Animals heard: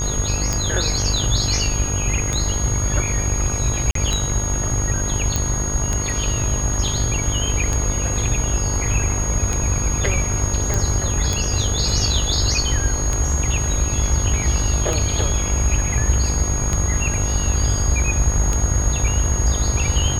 American Robin, Common Yellowthroat, Gray Catbird